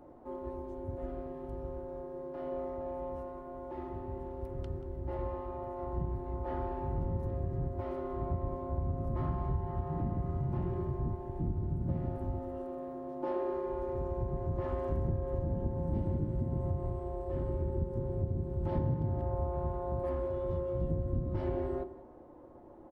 Moscow Cathedral Christ the Saviour
The bells chiming on a windy evening at Moscow Cathedral of Christ the Saviour